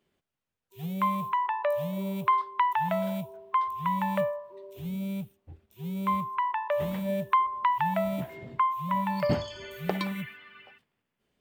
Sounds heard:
footsteps, phone ringing